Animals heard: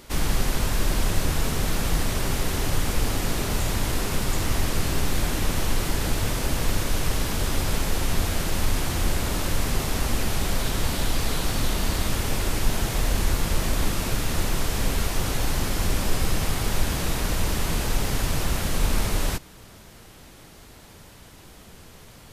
Ovenbird